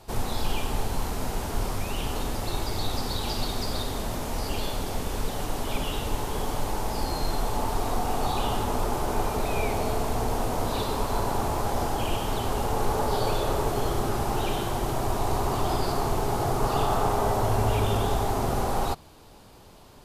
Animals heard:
Great Crested Flycatcher, Ovenbird, Red-eyed Vireo